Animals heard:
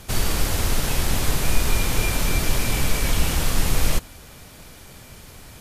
Tufted Titmouse